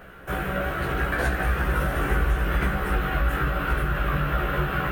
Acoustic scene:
elevator